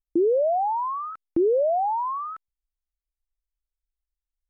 Warning sound
This is designed to be a warning siren. I was thinking of it as a sound that could be used in game development, perhaps an RPG. With a distance effect this sound noise could be used in some cool ways.